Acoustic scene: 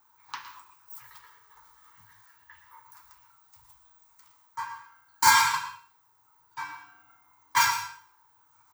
kitchen